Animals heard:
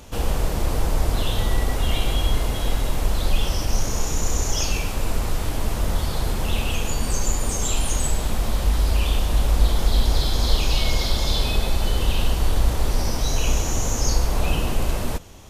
Blackburnian Warbler, Hermit Thrush, Northern Parula, Ovenbird, Red-breasted Nuthatch, Red-eyed Vireo